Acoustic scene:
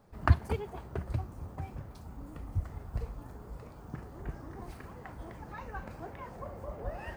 park